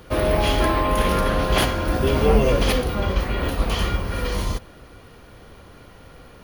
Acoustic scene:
crowded indoor